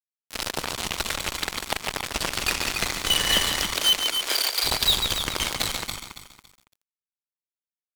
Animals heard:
Apapane, Iiwi